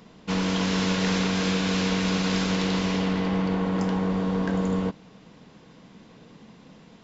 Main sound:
pump